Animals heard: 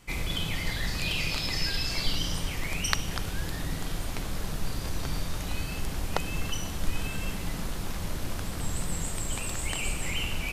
Black-and-white Warbler, Black-throated Green Warbler, Eastern Wood pewee, Ovenbird, Red-breasted Nuthatch, Rose-breasted Grosbeak